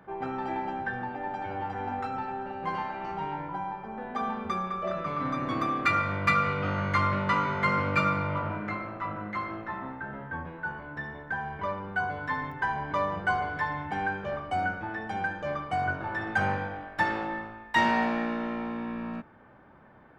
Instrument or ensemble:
solo piano